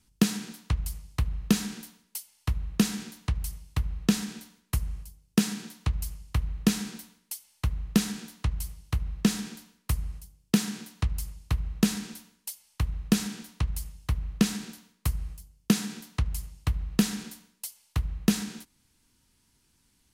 80s Drums FL Studio
Created using fl studio fpc and many dsp effects
80s, drummer, drums, groovy, percussive